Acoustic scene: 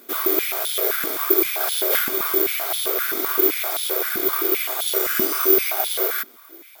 subway